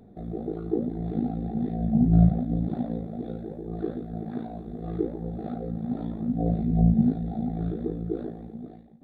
drone waterpiperidoo
could have been a didgeridoo recorded through waterpipe if it wasn't synthesized somehow.